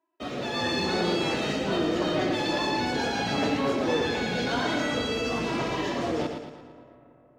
An ambient from a restaurant.